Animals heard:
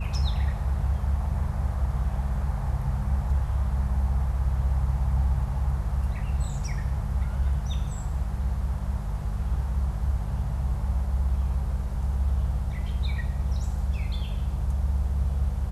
Gray Catbird